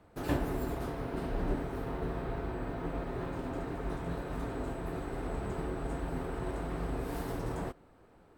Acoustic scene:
elevator